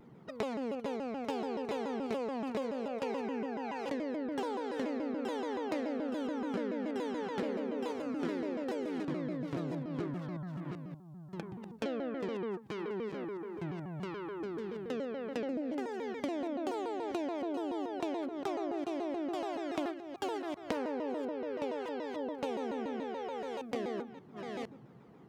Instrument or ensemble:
acoustic guitar